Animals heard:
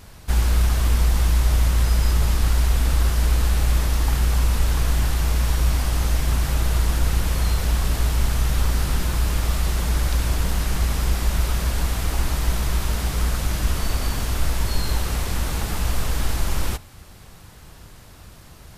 Black-throated Green Warbler, Hermit Thrush